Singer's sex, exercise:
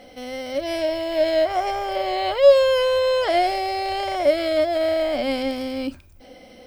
female, arpeggios